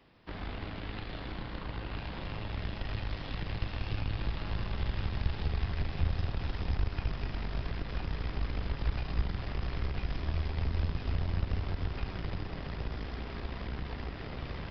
streetnoises, recorded in June 2011 at the crossing of Felberstraße / Linzerstraße / Johnstraße
noise, street, traffic